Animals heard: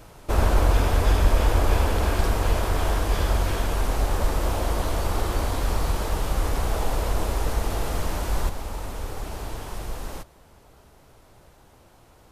Ovenbird